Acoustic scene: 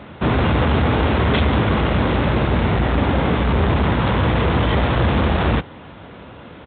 street